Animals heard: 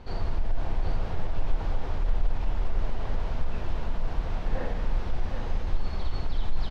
Black-throated Green Warbler, Eastern Wood pewee, Ovenbird